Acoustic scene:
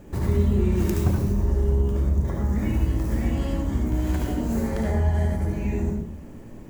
car